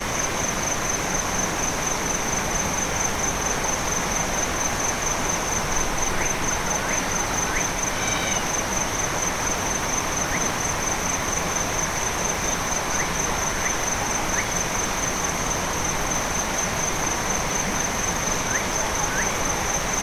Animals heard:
Hamerkop, Slate-colored Boubou